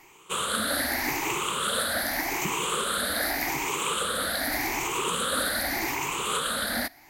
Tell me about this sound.
Remix: A pure mountain stream. It's ready to put in your MP3 player on repeat, for blocking out noise and helping you sleep. I started with sample 19493, another winner, originally recorded by inchadney and did my own edits for this application.
insomnia, mask-noise, meditation, meditative, nature, noise, relaxation, relaxing, ringing-in-ears, sleep-inducement, soothing, stream, tinnitus, tinnitus-management, water, white-noise